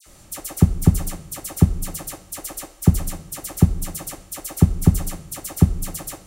Just a drum loop :) (created with Flstudio mobile)
synth, dubstep, drums, 120bpm